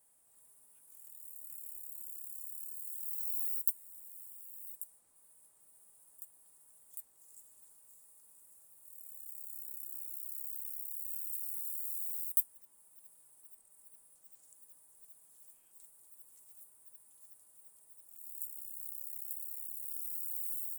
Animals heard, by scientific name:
Acrometopa servillea